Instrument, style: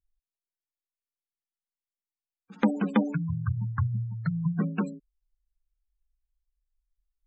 drum kit, neworleans